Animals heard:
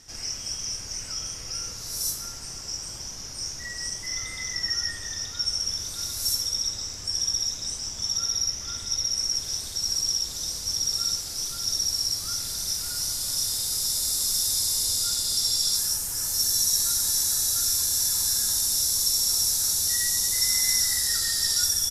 Amazonian Grosbeak, Black-faced Antthrush, Buff-breasted Wren, Plain-winged Antshrike, Thrush-like Wren, White-throated Toucan